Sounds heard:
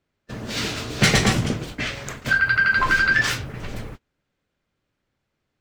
phone ringing